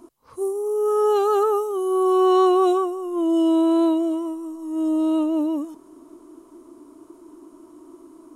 Haunting Descending Scale
Woman singing 4 descending chromatic notes - HAUNTING
Posting a link of where you have used it would be appreciated, too and will get you some social media shares.